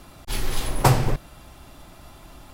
0026 Metro ticket open
Metro ticket machine open the door
20120112
ticket, door, korea, metro, field-recording, seoul